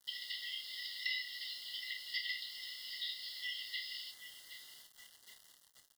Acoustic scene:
restaurant